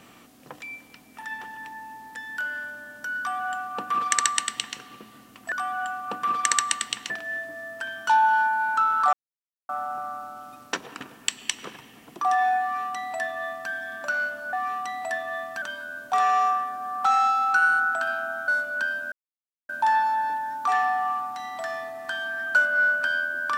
This is a recording of a 1960 windup fisher-price fake TV toy that played London bridges and row row your boat. I think I recorded it with a 1960 shure condenser mic. One of those old timey radio looking things.
childrens, song, kids, toy, windup